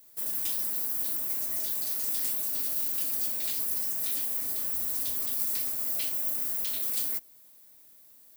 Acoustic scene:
restroom